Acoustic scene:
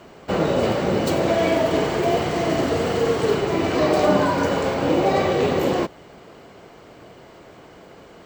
subway station